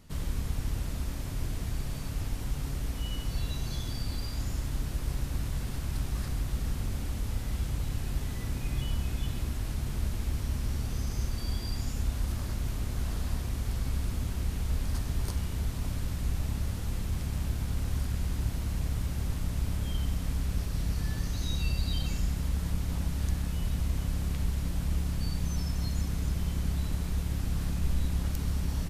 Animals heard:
Black-throated Green Warbler, Golden-crowned Kinglet, Hermit Thrush